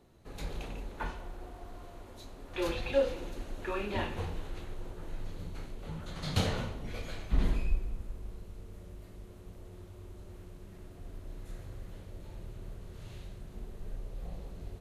The sound of a Lift/elevator recorded in the National Museum of Scotland, Edinburgh.
Recorded on a Sharp Mini disc recorder and an Audio Technica ART25 Stereo Mic
scotland, lift, museum, elevator